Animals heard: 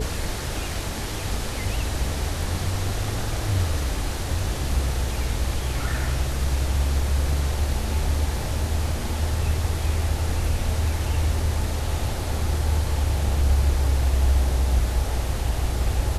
American Robin, Red-bellied Woodpecker